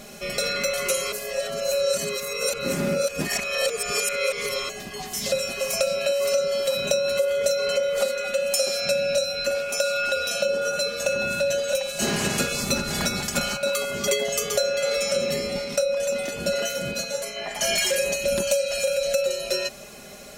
cowbells in southern tirol
recorded with a tascam dr 100
animals, nature, cows, bells, farm